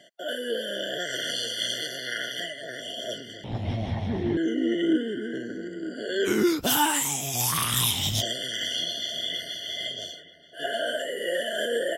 Solo Zombie 2
Single groaning zombie. Syncs at 08.24.14.
solo, undead, zombie, monster, voice, horror, groan, dead-season